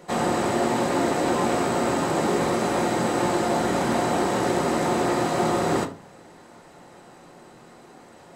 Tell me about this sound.
Factory machine 03: mono sound, registered with microphone Sennheiser ME66 and recorder Tascam HD-P2. Brazil, june, 2013. Useful like FX or background.